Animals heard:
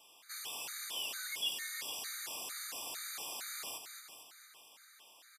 Rose-breasted Grosbeak, Wood Thrush